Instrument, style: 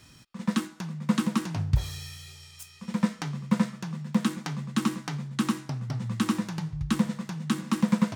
drum kit, soul